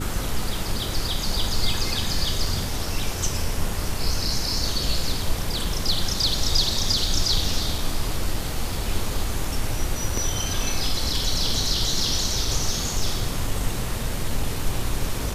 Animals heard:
Black-throated Green Warbler, Chestnut-sided Warbler, Mourning Warbler, Ovenbird, Red-eyed Vireo, Wood Thrush